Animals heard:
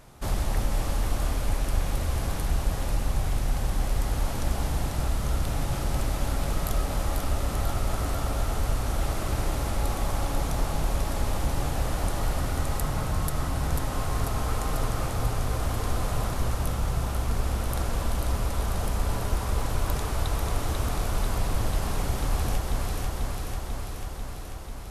Canada Goose